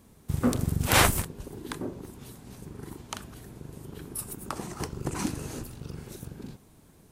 Raw unedited recording of me trying to record a cat with a DS-40.